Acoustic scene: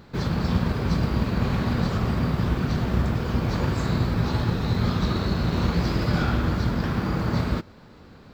residential area